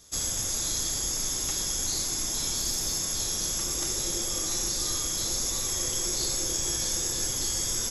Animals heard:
Collared Forest-Falcon, unidentified bird